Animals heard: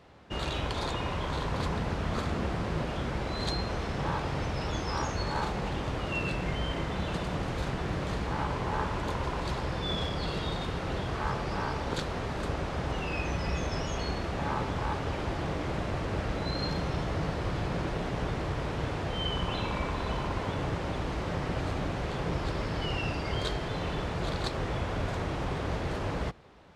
Common Raven, Hermit Thrush, Hermit Warbler, Orange-crowned Warbler